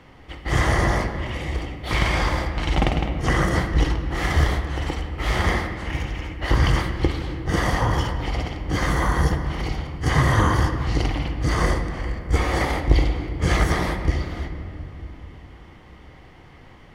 Creature Pant (Fast)
A faster growling pant for when the creature is chasing its terrified prey.
scary, growls, panting, creature, creepy, horror, creatures, beast, growl, pant, monster, beasts